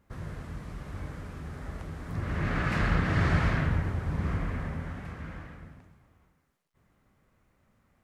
Strong Winds inside house 02
Another clip of strong winds outside while staying indoors. Recorded with my iPhone 11.
desert, interior, blow, sound, gusts, outdoor, cold, wind, house, storm, chilly, blowing, inside, winter, weather, windy, blizzard, strong, whistle, howling, rattle